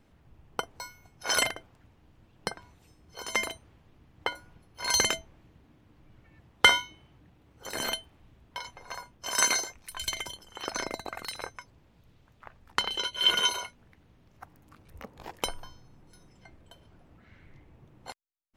crowbar drop on ground and pickup various
drop, crowbar